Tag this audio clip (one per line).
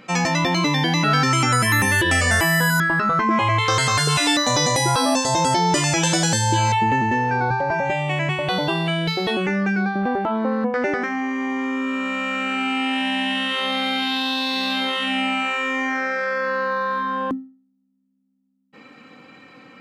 4voice
Arp2600
Bach
Baroque
fold
Fugue
Gmajor
intellijel
Modular